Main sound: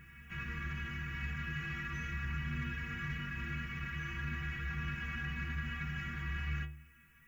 fan